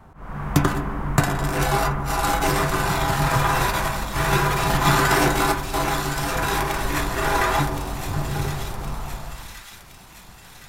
gnashing metal
field notes, sounds of metal crashes
ambient, beating, experimentation, industrial, metal